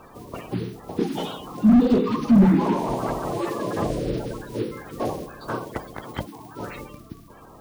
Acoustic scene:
elevator